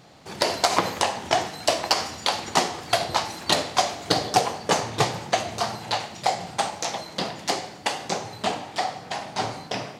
Clatter of hooves with carriage and people in a small paved street.
The horse is going from right to left.
carriage, clatter, horse